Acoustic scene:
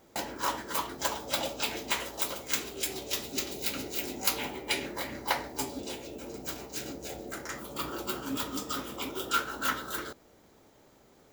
restroom